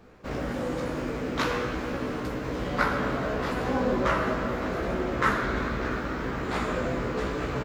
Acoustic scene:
subway station